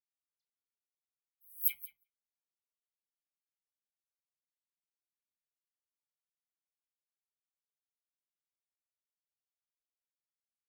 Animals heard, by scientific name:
Poecilimon affinis